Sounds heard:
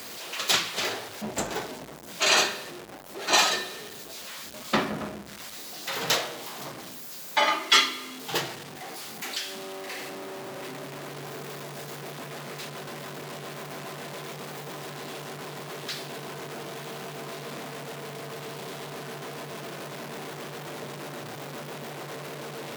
cutlery dishes, microwave, wardrobe drawer open close